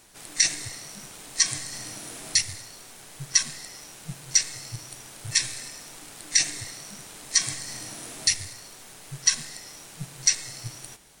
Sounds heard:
tick-tock, clock, mechanisms